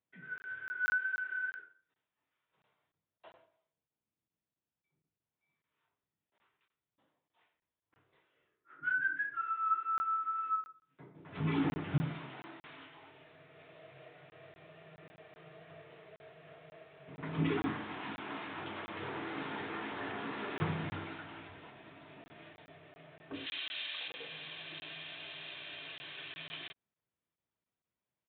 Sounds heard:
light switch, running water, toilet flushing